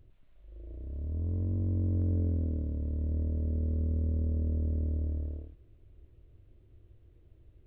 SM58 MOUTH BASS 2
Nice Tone Testing My New Mic.